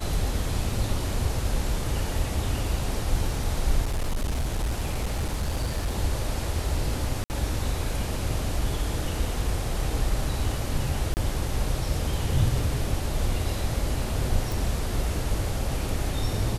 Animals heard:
Eastern Wood-Pewee, unidentified bird